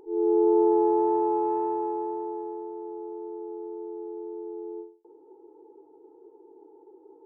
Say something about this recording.
minimoog vibrating G#4
Short vibrating Minimoog pad